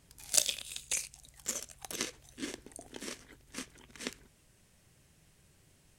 Eating Peppers
chef, EM172, LM49990, Primo, vegetables